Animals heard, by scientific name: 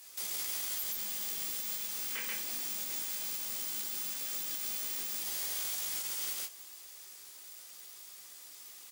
Chorthippus mollis